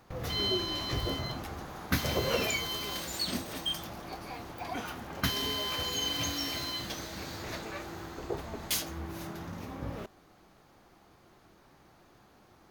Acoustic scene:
bus